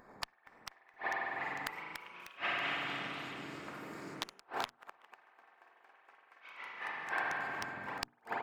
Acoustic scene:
kitchen